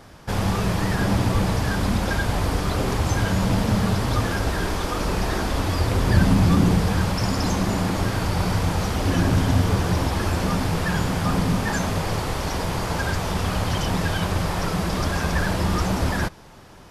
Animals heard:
Gray-cowled Wood-Rail